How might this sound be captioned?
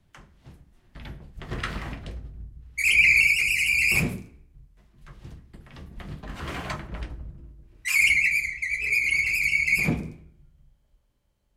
slicing door2
Slicing door on a hotel's wardrobe. It is quite broken so it sounds squeaky and I need lot of energy to open and close it. Recorded with Zoom H1.
close, door, hotel, open, squeaky, wardrobe